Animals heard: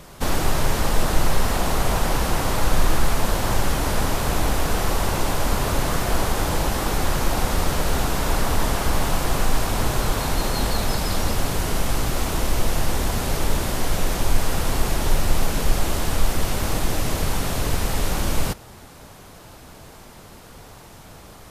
Yellow-rumped Warbler